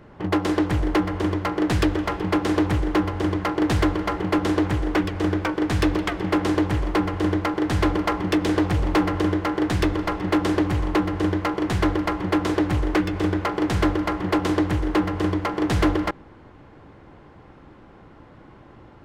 this is one of the loops i like a lot when playing for fun in ableton live.
its a drumsequence i made in reason.
i like this loop.
inspired by mayumana and stomp.
now i hope u ve fun with it,too.
best wishes and greetings from berlin!
ciao
reverb, trance, conga, delay, reason, loop, drums, drumloop, sequence, synthetic, drum, electro, tekno, bongo, bass